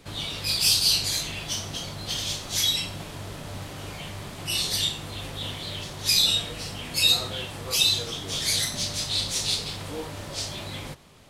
This is a small pet shop with parrots and another pets. It was recorded with Zoom H2N in the afternoon.
buying, pet-shop, birds, animales, pets, loros, animals, mascotas, screaming, parrots, pajaros, singing